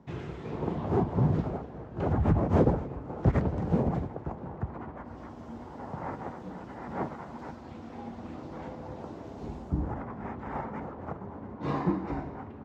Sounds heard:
running water, toilet flushing